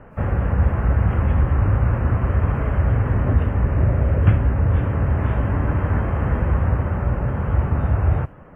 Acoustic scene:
bus